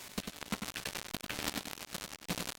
An unexpected, crunchy "glitch" sound that resulted from mixing up the Line In/Line Out ports when processing music from a cassette tape. Even though I mixed things up, it managed to spit out this sound.
unexpected, found-sound, glitch